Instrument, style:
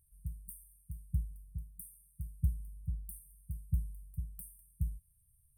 drum kit, rock